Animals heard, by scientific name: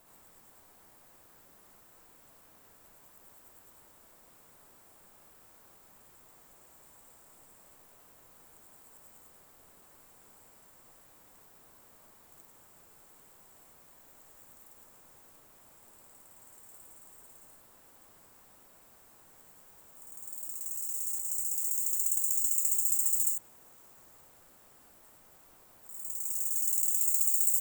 Chorthippus biguttulus